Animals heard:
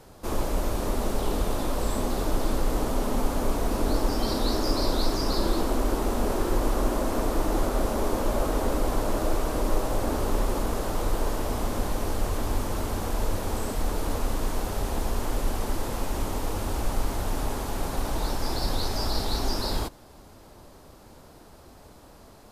Blue-headed Vireo, Common Yellowthroat, Ovenbird